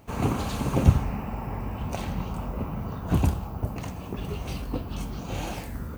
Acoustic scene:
residential area